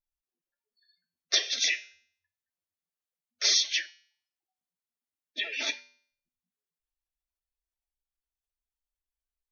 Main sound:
sneeze